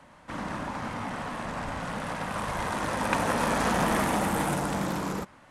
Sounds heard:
motor vehicle (road), vehicle